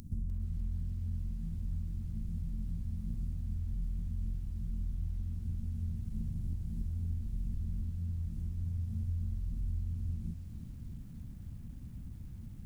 Dark Ambient Sound
Spooky wind sound.
Recorded with a Zoom H2. Edited with Audacity.
Plaintext:
HTML:
ambience, atmosphere, background, creepy, dark, deep, game-sound, horror, sinister, suspense, thriller